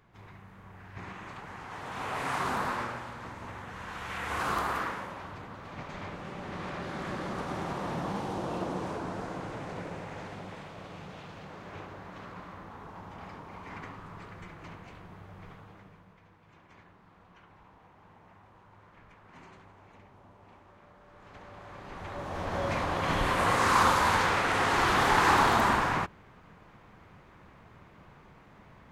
Recorded along the side of Peacekeeper's Way, known locally as the "Sydney Bypass." Throughout the recording, you can occasionally hear a tractor's frame rattling and faint reverse "beep beep" sound; there was construction being done behind me at the time.
At the end, just before I stop recording, I capture a really nice clear sound of the "beep beep" of the tractor's reverse alert.
ambiance, ambient, car, cars, city, driving, field-recording, freeway, highway, motorway, noise, road, street, traffic, truck, trucks, urban